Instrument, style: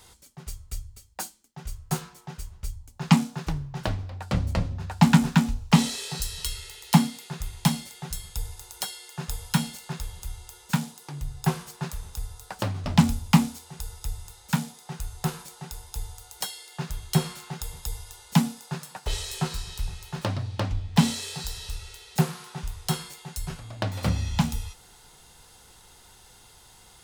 drum kit, middleeastern